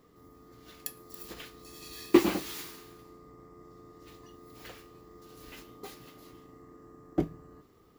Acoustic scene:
kitchen